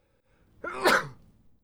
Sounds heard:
sneeze, respiratory sounds